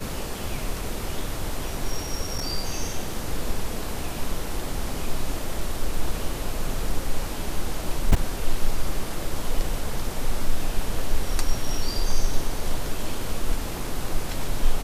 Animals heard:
Black-throated Green Warbler